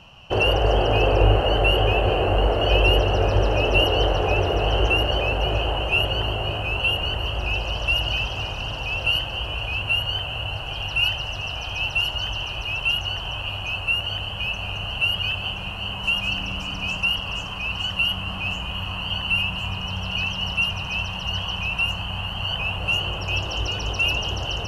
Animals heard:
Swamp Sparrow